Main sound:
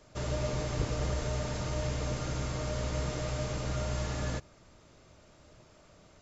fan